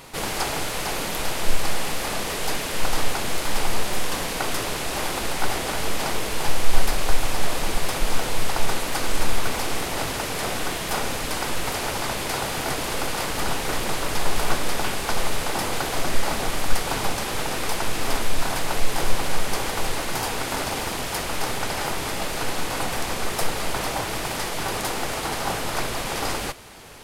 A rain & thunder lightning close & cars sirens loop
close, cars, lightning, weather, loop, storm